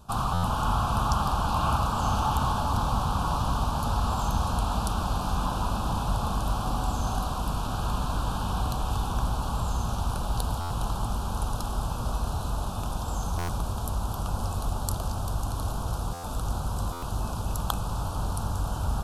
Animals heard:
Tufted Titmouse